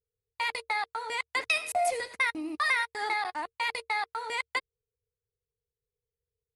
Dubstep vocal chops, eight-bar loop at 150 beats per minute.
150-bpm, 8-bars, vocal, vocals, chop, dubstep, singing, slice